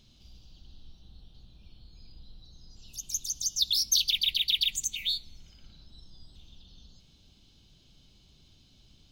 Sounds almost like a computer-game sequence, quite amazing call they have. This bird recording is done using a SONY D-50 and Audio Technica microphones attempting a binaural positioning.
6am, beekbergen, binaural, bird, birds, chaffinch, chorus, coelebs, dawn, dawnchorus, early, europe, field, field-recording, forest, fringilla, holland, morning, nature, nature-sound, naturesound, netherlands, recording, six, spring, tit, veluwe